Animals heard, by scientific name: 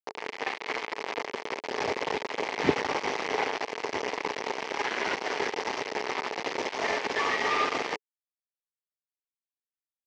Graptopsaltria nigrofuscata